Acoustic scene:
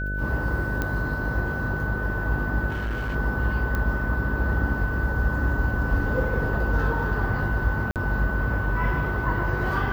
residential area